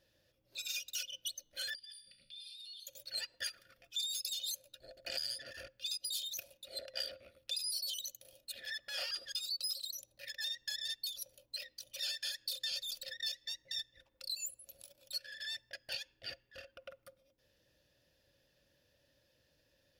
glass creaking
glass scratching against glass for a long eerie noise